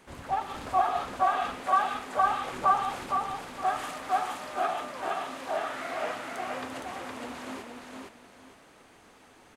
Characteristic Sea-lion call, Recorded from a small boat at Sea of Cortez, Baja California, Mexico. Shure WL183 mics, Fel preamp, Olympus LS10 recorder
field-recording, otarid, sea-lion, seals